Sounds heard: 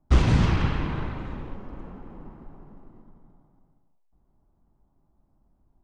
boom, explosion